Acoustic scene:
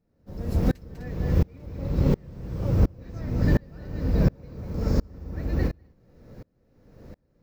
car